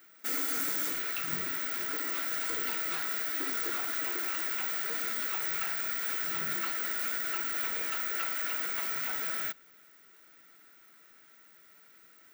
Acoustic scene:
restroom